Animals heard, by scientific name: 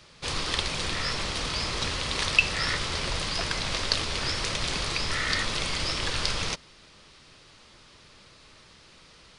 Scinax perereca, Sphaenorhynchus surdus